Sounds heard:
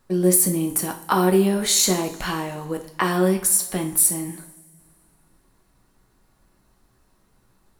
female speech and woman speaking, speech, human voice